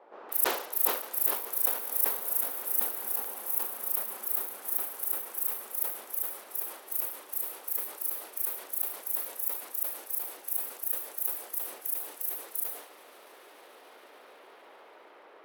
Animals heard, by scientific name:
Platycleis albopunctata